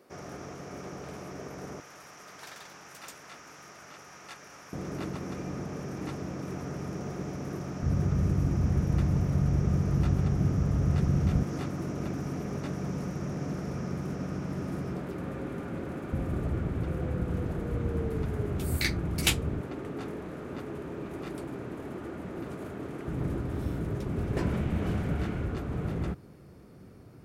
Inside carriage E of Grand Central Train Service from Kings Cross to Mirfield. Recorded using a Zoom H5. Not processed uploaded as is.
Carriage, Central, Grand, Service, Train